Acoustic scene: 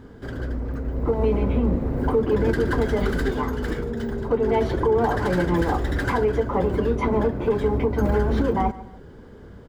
bus